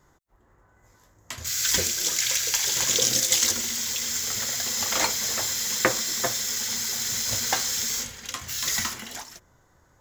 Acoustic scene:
kitchen